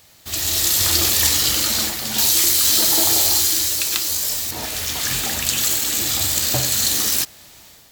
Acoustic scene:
restroom